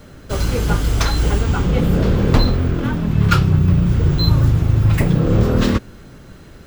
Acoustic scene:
bus